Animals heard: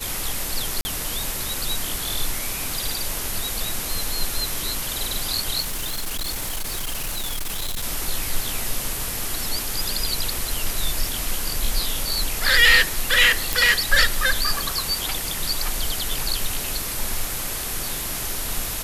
Erckel's Francolin, Eurasian Skylark